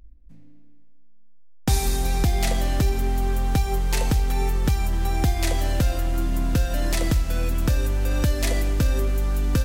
Beat Background Music Loop
Genre: Game, Beat
This one is my classic composition, combination of game adventure and beat genre.
background, loop, game